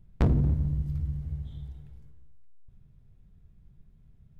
dumpster kick 01
kicking a dumpster
percussion, field-recording